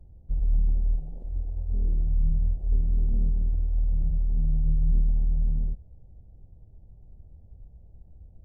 cymbal lo06
A few very strange tracks, from a down-pitched cymbal.
ambience, cymbal, horror, low, noise, processed, scream